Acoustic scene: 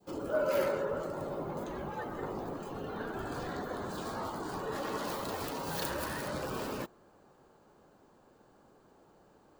residential area